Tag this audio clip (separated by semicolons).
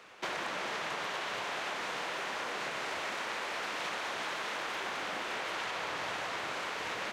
Baltic; beach; field-recording; nature; Niechorze; night; Poland; sea; water; waves